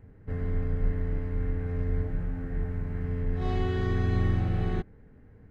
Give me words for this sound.
Slow Time Waiting Snow - Orchestra Drama Sad Mood Strings String Drone Synth Cinematic Music Surround
Film, Drone, Drama, Synth, Atmosphere, Cinematic, Ambient, Slow